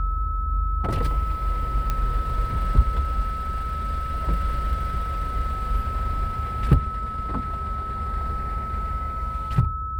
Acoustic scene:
car